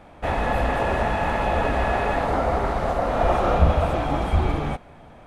metro subway Taiwan
at beside the door
metro, door, noise, subway